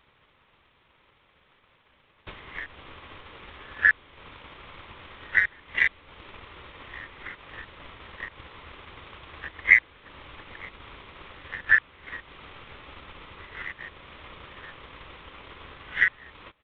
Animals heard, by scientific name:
Boana bischoffi